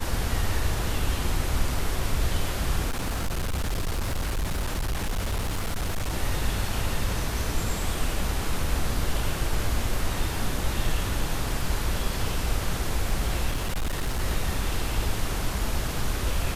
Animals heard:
Blackburnian Warbler